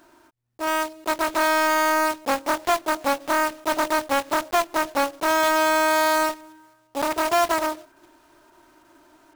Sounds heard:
brass instrument, musical instrument, music